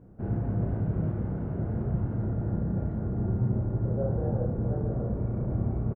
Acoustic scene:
subway